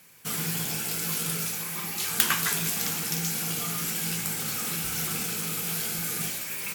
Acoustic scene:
restroom